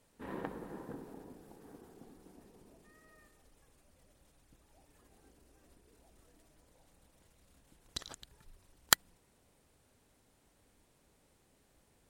Recorded by my MP3 player. Rockets were launched from the edge of the street approx from 100 meters away.